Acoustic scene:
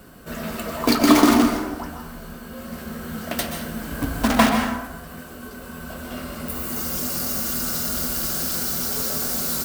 restroom